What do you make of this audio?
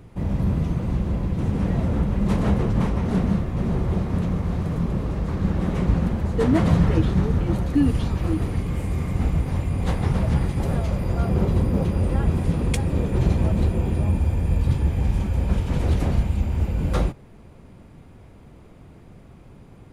Tube - northern line
Travelling south on northern line. Busy but quiet carriage, can hear announcements about victoria line closures due to person under train.